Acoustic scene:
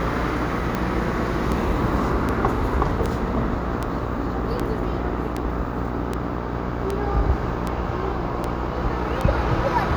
residential area